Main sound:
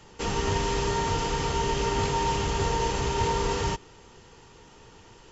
slide rail